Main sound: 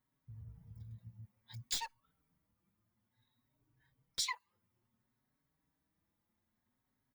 sneeze